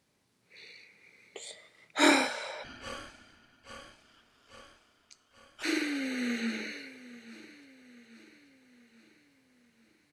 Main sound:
sigh